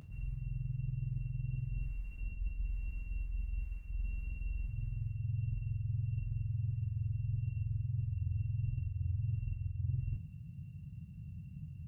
A low bassy rumbly science fiction sounding sample with a high pitched tone in the background.